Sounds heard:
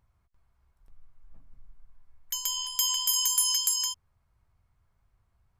bell